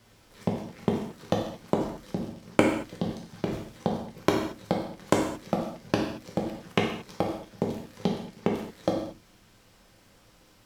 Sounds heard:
run